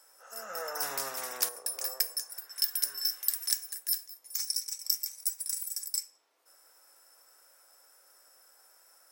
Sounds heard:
keychain